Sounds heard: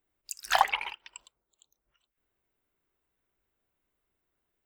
fill (with liquid), liquid